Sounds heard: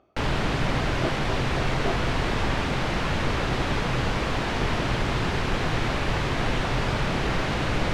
laughter, human voice